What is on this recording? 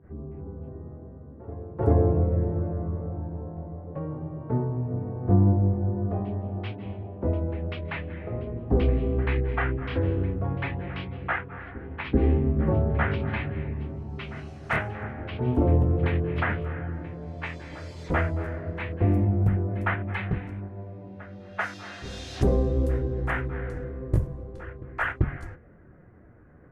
Chill Lofi piano music
An experimental Lofi piece written by me and ChatGPT. I mostly did the drum work and the mixing while ChatGPT did the piano. This song is scanned and no match was found so working with ChatGPT was certainly interesting!
Made with FL studio 21.
Chill, loop, piano, drum-loop, chords, rhythm, drums, Lofi, 70-bpm, beat